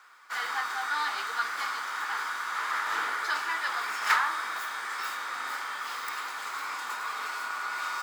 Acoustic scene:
cafe